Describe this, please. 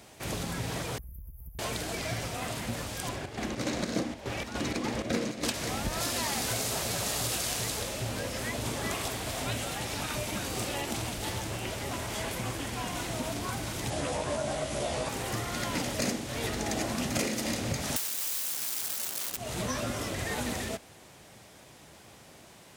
Barton Springs Long
LONG GENERAL AMBIANCE RECORDING. Recordings made at Barton Springs,a large naturally occurring swimming hole in Austin Texas. Stereo recording made with 2 omni lav mics (radio Shack) into a minidisc. transfered via tascam dm24 to computer for editing.
pool, city, field-recording, human, atmosphere, swimming, water, ambience